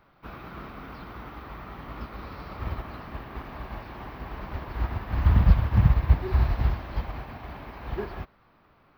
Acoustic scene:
park